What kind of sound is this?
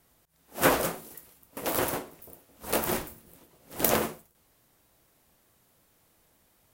1) Dragon wings part 1
foley for my final assignment, dragon wings